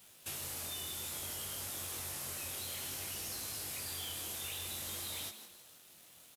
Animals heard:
Black-capped Chickadee, Gray Catbird